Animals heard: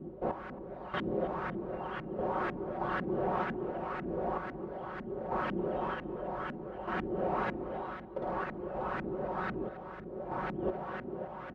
Red-eyed Vireo